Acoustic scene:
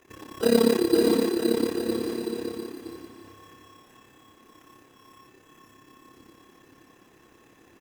elevator